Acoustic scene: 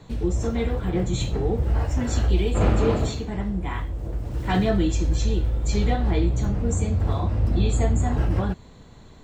bus